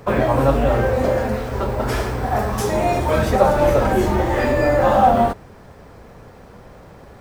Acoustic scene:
cafe